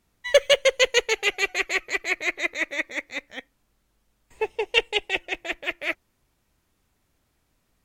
Evil Witch Laugh
Witch, Laugh, Evil